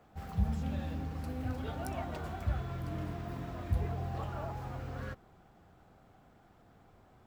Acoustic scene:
park